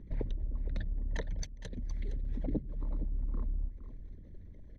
car seatbelt 2
Honda CRV, interior, seat belt being fastened. Recorded with a Zoom H2n.